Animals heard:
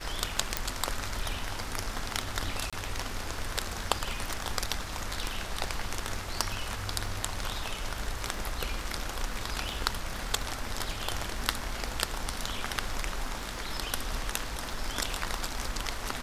Red-eyed Vireo